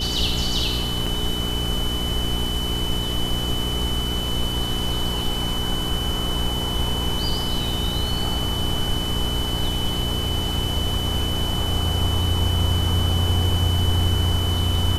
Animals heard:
Blue-headed Vireo, Eastern Wood pewee, Ovenbird